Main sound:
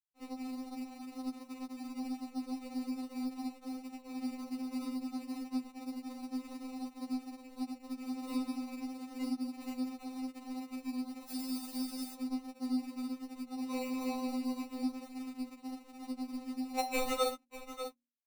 mosquito